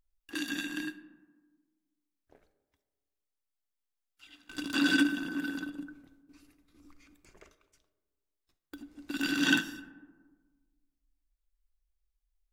Slurping drink with a straw and swallowing it.
Recorded with a Rode NT5 microphone.
Bottle, Drink, Gulp, Liquid, OWI, Slurp, Straw, Swallow